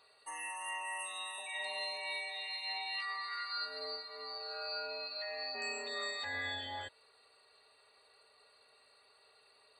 This is an impression of water. It is created with the Clavia Nord Micro Modular and processed with a Boss SE-50. 'Water' consists only of sine-waves, that represent its fluidness.
As water can be steam, rain as well as ice, the waves are modulated
into a different spectrum. Water is affected by the other elements.
ambient, competition, elements, soundscape, water